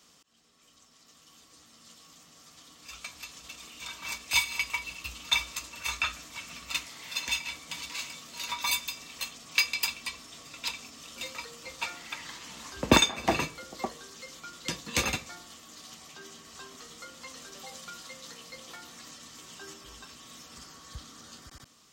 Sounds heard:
cutlery dishes, phone ringing, running water